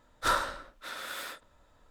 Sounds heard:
breathing, respiratory sounds